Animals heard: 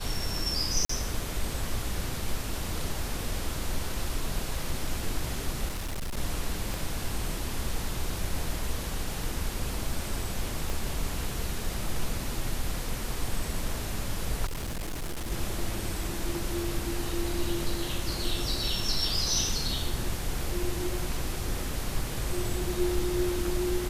Black-throated Green Warbler, Ovenbird